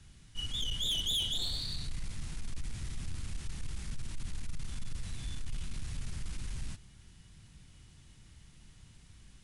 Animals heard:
Black-throated Blue Warbler, Hermit Thrush